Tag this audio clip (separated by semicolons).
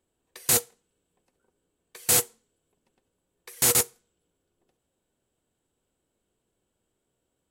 soda-stream; whoosh; buzzing